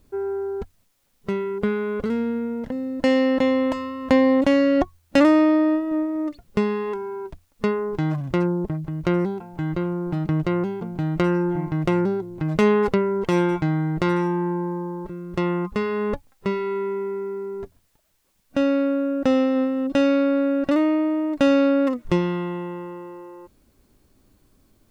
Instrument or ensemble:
acoustic guitar